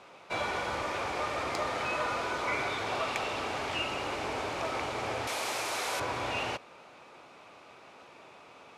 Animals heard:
Canada Goose, Common Grackle